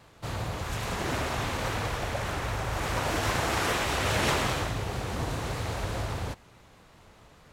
24_48- Stereo-Recording at a local fishing pier. Unfortunately there were some boats on the water and cars on the road; so you can hear both.